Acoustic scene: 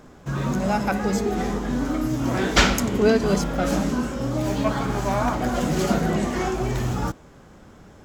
crowded indoor